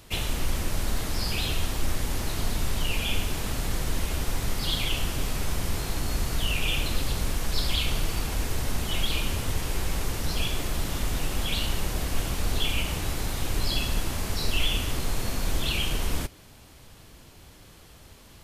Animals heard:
Red-eyed Vireo